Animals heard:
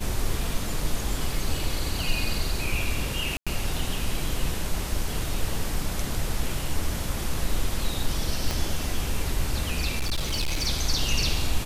American Robin, Black-throated Blue Warbler, Blackburnian Warbler, Ovenbird, Pine Warbler, Red-eyed Vireo, Veery